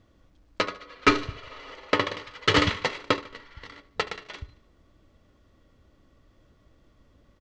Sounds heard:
coin (dropping), domestic sounds and home sounds